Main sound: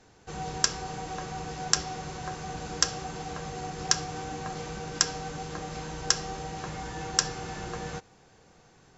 valve